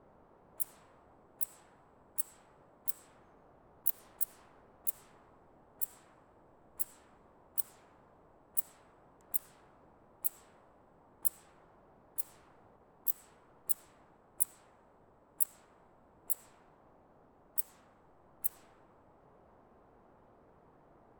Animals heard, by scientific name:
Pholidoptera griseoaptera